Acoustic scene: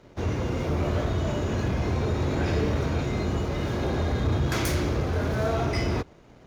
restaurant